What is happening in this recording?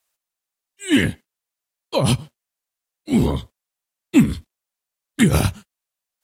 Man Hurt Noises
A man, attacked by a large spider. Or two.
man, male